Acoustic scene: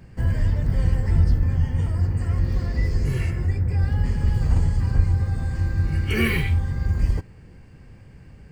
car